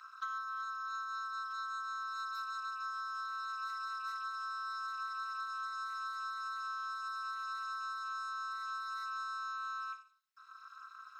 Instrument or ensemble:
baroque alto recorder